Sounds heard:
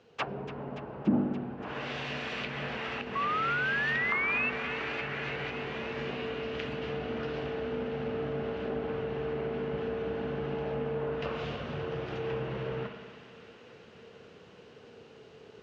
running water, toilet flushing